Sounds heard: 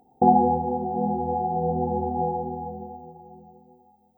organ, keyboard (musical), musical instrument, music